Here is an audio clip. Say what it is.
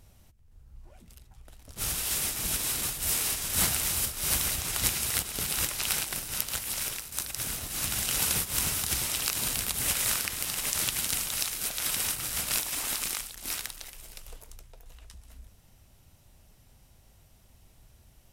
aula objeto1
chiado, plastico, sacola